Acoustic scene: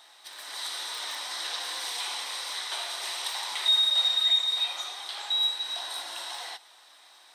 subway station